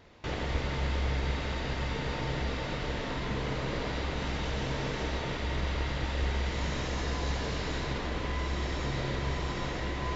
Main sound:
fan